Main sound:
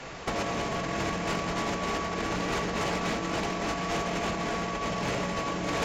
fan